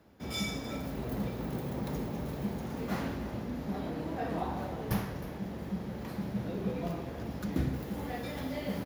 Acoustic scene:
restaurant